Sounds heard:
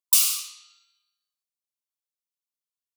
hi-hat, cymbal, percussion, musical instrument, music